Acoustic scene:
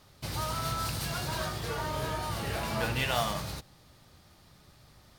restaurant